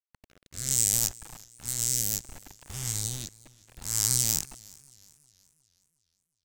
whisk handle - toothpick
scraped the edge of a metal whisk with a wooden toothpick: four times in one direction, four times in the other direction.
toothpick, scraped, scraping, MTC500-M002-s14, rubbing, whisk